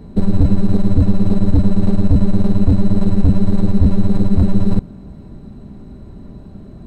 A pulsating hum, filtered? loud but soft at the same time
tense atmosphere, repeating, monotone
Mother 32 filtered with modulation
This sound is part of the Intercosmic Textures pack
Sounds and profile created and managed by Anon
Atonal, Pulsating, Noise, Drone, Synthetic, Hum, Rhythmic